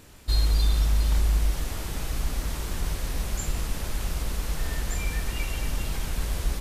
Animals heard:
Hermit Thrush